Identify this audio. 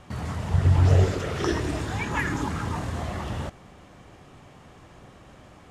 Registro de paisaje sonoro para el proyecto SIAS UAN en la ciudad de Palmira.
registro realizado como Toma No 05-ambiente 2 parque de los bomberos.
Registro realizado por Juan Carlos Floyd Llanos con un Iphone 6 entre las 11:30 am y 12:00m el dia 21 de noviembre de 2.019
2, 05-ambiente, No, Proyect, Sonoro, Palmira, Of, Soundscape, Paisaje, Sounds, SIAS, Toma